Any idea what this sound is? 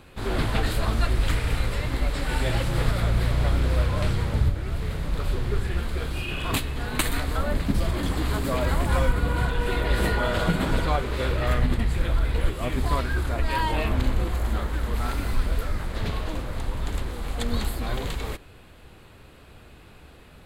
Queens Park - Farmers Market